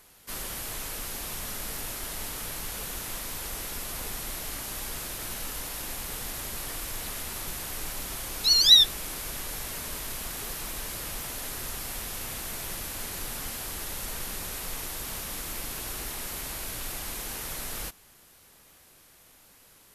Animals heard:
Hawaii Amakihi